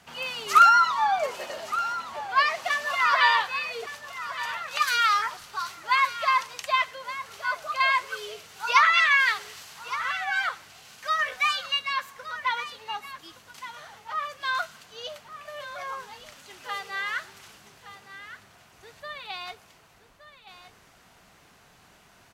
08092014 Torzym playing children
Fieldrecording made during field pilot reseach (Moving modernization
project conducted in the Department of Ethnology and Cultural
Anthropology at Adam Mickiewicz University in Poznan by Agata Stanisz and Waldemar Kuligowski). Playing children in the center of Torzym - on Warszawska St. (Lubusz). Recordist: Robert Rydzewski, editor: Agata Stanisz. Recoder: zoom h4n + shotgun
children, fieldrecording, lubusz, playing, poland, street, torzym